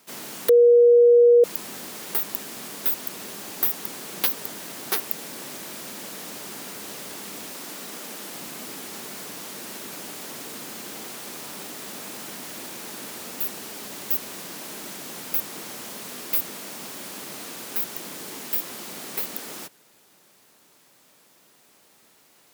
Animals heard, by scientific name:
Isophya pyrenaea